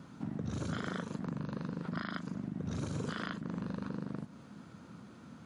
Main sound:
snoring